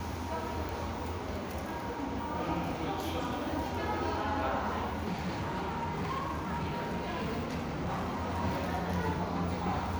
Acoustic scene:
crowded indoor